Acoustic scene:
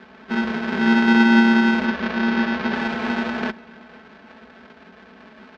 residential area